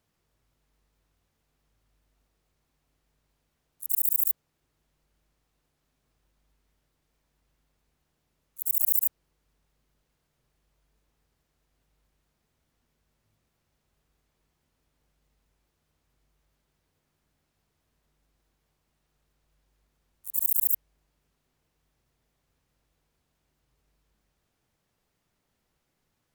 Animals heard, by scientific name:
Antaxius difformis